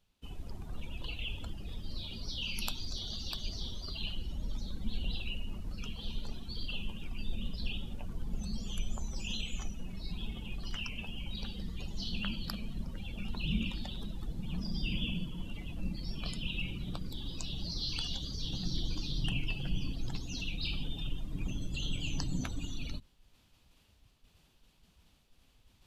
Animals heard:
Black-and-white Warbler, Chestnut-sided Warbler, Ovenbird, Pine Warbler, Red-eyed Vireo